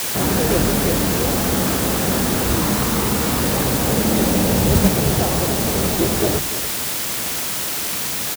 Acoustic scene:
street